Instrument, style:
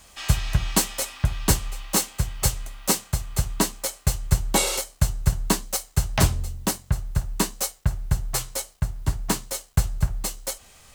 drum kit, latin